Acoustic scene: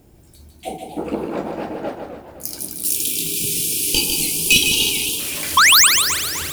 restroom